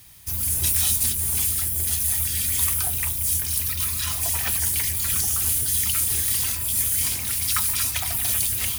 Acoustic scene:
kitchen